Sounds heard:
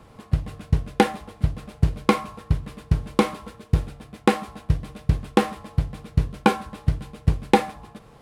drum, drum kit, percussion, musical instrument, music